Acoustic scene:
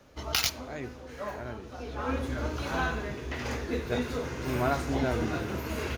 restaurant